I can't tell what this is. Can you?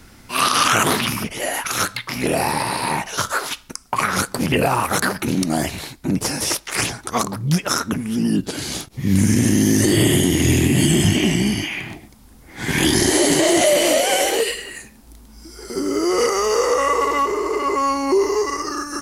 Sound effects of classic Zombie, homage to George A. Romero.